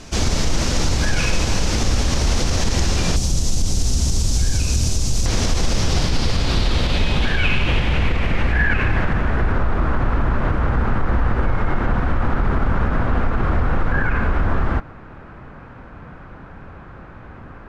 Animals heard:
Blue Jay